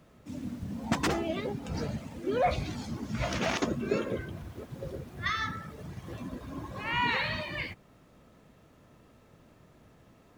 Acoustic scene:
residential area